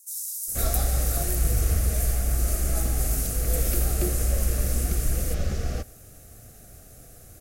Recorded this bit at the bus station on London Heathrow airport Terminal 3.